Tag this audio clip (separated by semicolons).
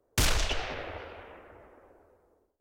47; AK; bulgaria